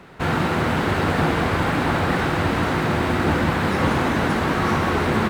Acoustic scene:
subway station